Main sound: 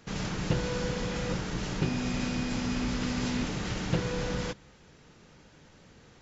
slide rail